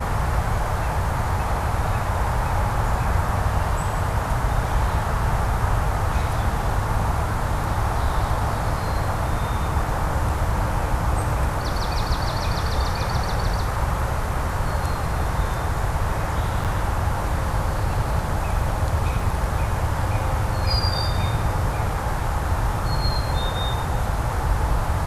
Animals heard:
Black-capped Chickadee, Swamp Sparrow, unidentified bird